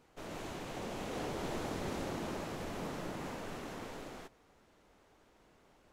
CFX-20130331-UK-DorsetSeaBeach05
Sea Beach Ambience
Ambience, Beach, Sea